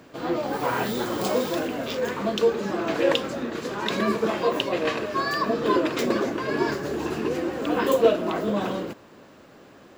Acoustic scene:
park